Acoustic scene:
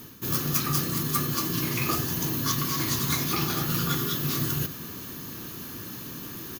restroom